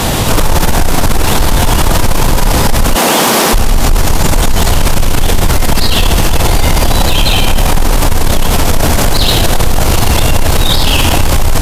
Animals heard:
Red-eyed Vireo